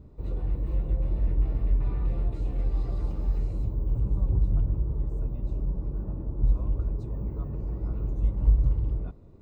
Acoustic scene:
car